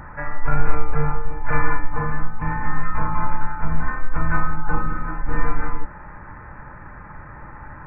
Horror Chain
This is a recording I made of a handle-less serrated knife rubbing against another of the same type, back and forth. I then cut out the lighter points to leave the heavy tones, then I gave it a little stretch and filtered it. Recorded on a Zoom H2.
horror, creepy, deep, eerie, ominous, tones, terrifying, chain, sinister, weird, background, foreground, spooky